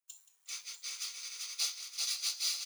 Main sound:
sniff